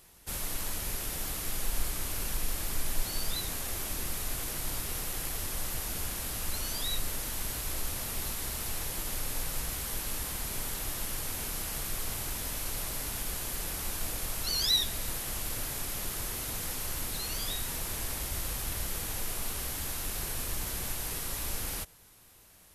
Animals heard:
Hawaii Amakihi